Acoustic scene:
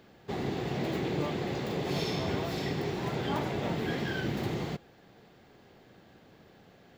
subway